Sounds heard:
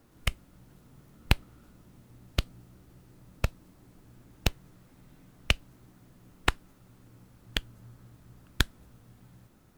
hands